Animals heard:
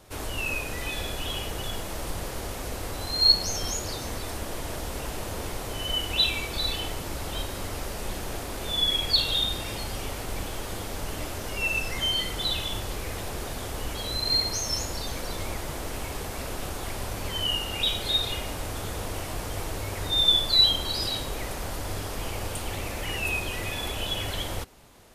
Black-headed Grosbeak, Hermit Thrush, Hermit Warbler